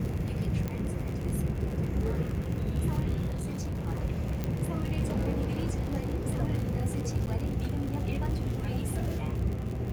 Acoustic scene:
subway